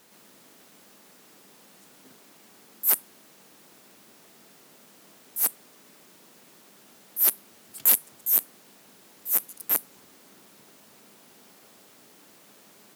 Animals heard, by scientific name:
Poecilimon nonveilleri